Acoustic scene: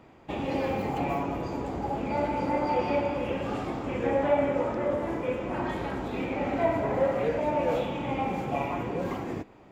subway station